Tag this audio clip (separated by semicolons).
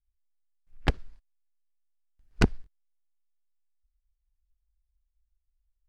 Punch; sound-effect; hit